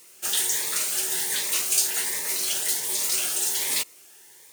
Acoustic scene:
restroom